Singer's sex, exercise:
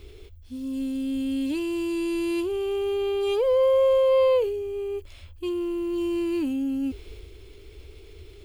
female, arpeggios